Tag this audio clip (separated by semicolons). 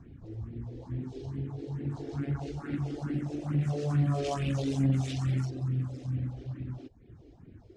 red-bull; airplane; propeller